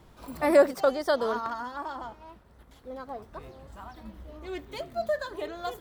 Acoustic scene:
park